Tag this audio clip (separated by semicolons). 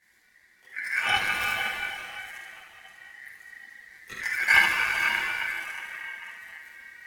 bubble; bubbles; bubbling; fizzy; foley; Water